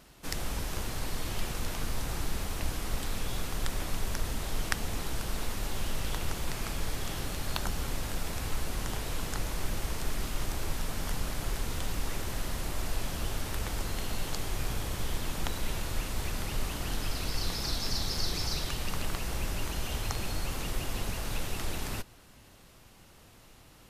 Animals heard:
Black-throated Green Warbler, Great Crested Flycatcher, Ovenbird